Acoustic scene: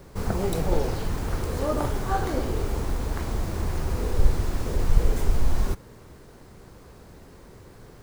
park